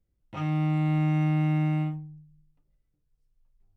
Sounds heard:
bowed string instrument, musical instrument, music